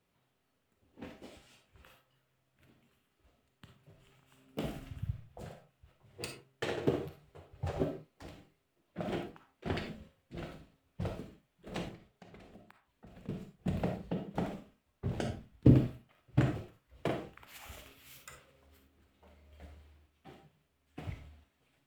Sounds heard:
footsteps, light switch